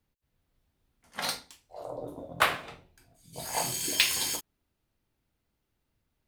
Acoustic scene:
restroom